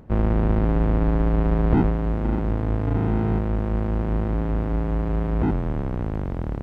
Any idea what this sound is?
Glitch sound from a circuit bent keyboard which eventually decays into a looping noise.
casio, lo-fi, circuit-bent, sk-1